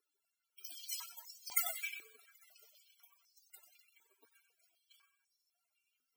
Sound of a ceramic wind chime
ceramic, chime, wind